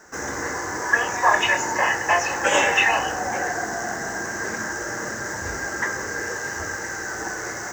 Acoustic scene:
subway